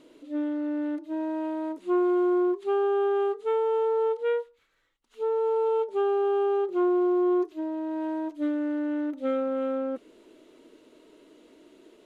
Sax Alto - A# Major
Part of the Good-sounds dataset of monophonic instrumental sounds.
instrument::sax_alto
note::A#
good-sounds-id::6805
mode::major
alto, AsharpMajor, good-sounds, neumann-U87, sax, scale